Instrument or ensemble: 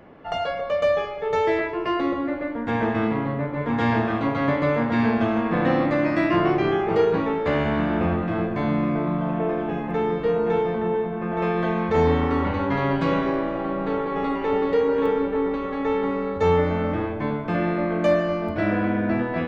solo piano